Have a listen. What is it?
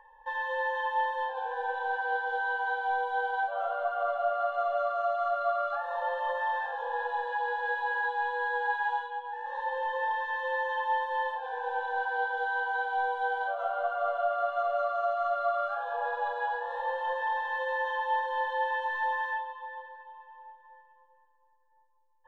Women Choir
I Played a simple cadence phrase with choir sound. First Women, then added men tenor and men base, then together all in one pack. Done in Music studio.
cathedral, choir, women, women-choir